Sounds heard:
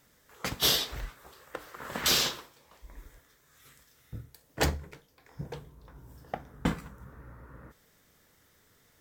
window open close